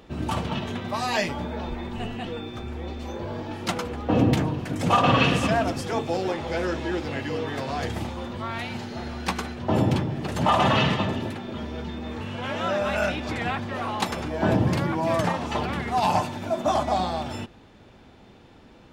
Pinball Hall Of Fame 1
Sounds from the Pinball Hall Of Fame in LAs Vegas.
game, pinball